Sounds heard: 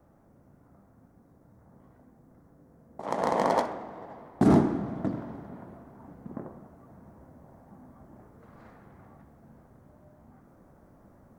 fireworks, explosion